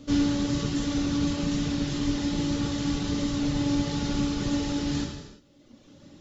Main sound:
fan